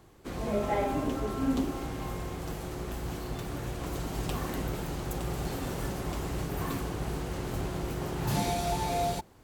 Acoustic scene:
subway station